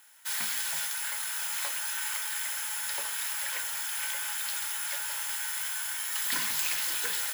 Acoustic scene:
restroom